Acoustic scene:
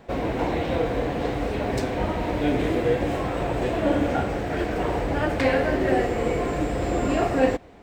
subway station